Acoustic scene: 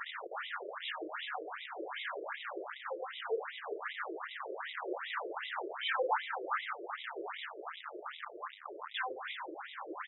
elevator